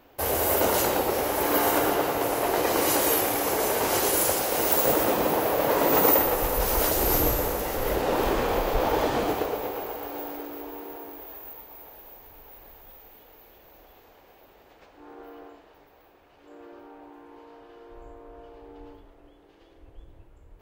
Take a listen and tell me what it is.
Long Freight Train - May 7, 2014
A recording of an Amtrak train going through Cornelia near downtown at 6:00 AM. Goes by pretty quickly.
Transportation, Travel, Public, Countryside, quick, fast